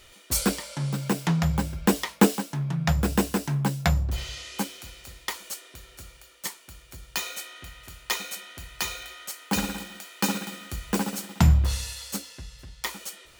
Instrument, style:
drum kit, latin